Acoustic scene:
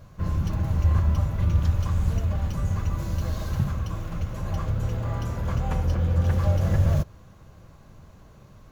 car